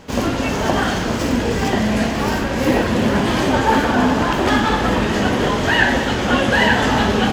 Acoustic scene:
crowded indoor